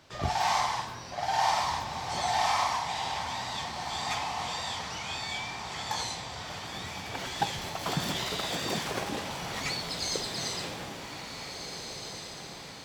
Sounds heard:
bird, wild animals, animal